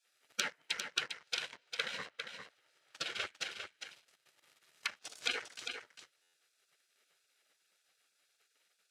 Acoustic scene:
kitchen